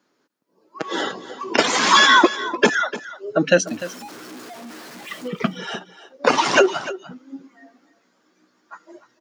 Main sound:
cough